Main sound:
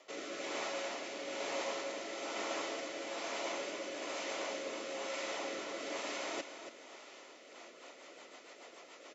fan